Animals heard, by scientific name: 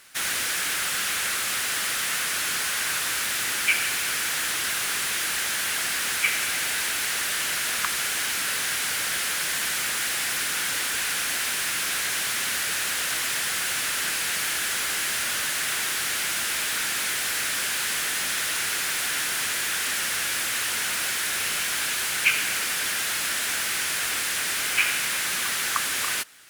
Barbitistes serricauda